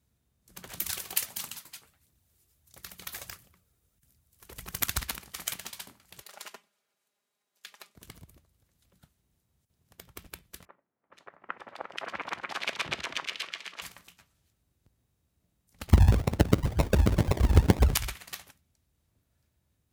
RG Birds Fly
Birds flapping wings, taking flight. Artificial.